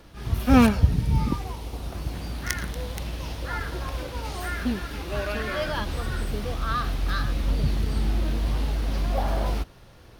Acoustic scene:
park